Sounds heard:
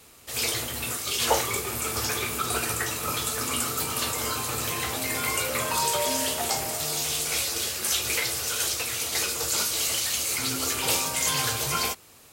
phone ringing, running water